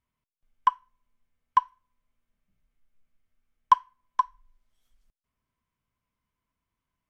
African Claves
Part of a pack of assorted world percussion sounds, for use in sampling or perhaps sound design punctuations for an animation
hits, percussion, world